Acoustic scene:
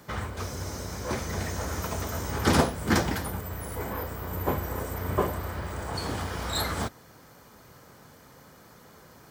bus